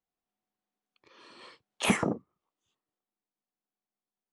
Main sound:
sneeze